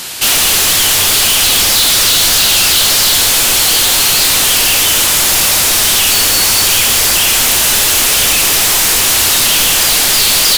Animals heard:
Black-throated Green Warbler, Ovenbird, Red-eyed Vireo